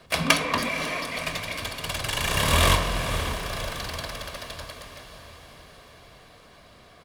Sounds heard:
accelerating and revving and vroom, engine, mechanisms